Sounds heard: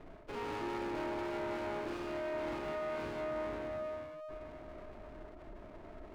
harp, musical instrument, music